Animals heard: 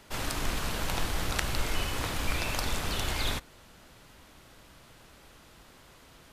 American Robin, Ovenbird